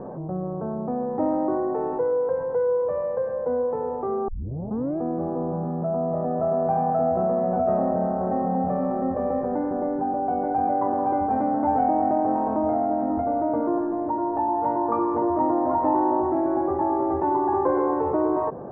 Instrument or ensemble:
solo piano